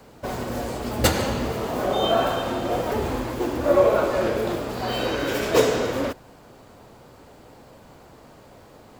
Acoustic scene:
subway station